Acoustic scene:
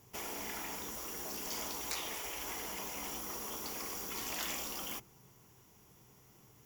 restroom